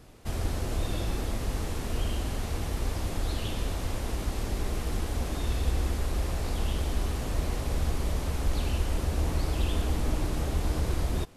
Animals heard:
Red-eyed Vireo